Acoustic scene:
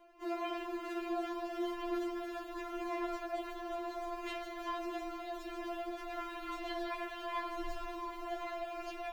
crowded indoor